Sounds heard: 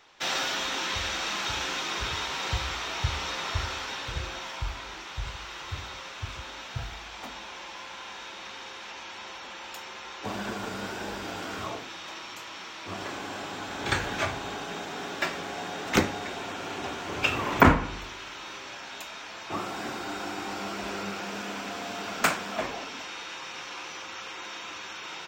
coffee machine, footsteps, vacuum cleaner, wardrobe drawer open close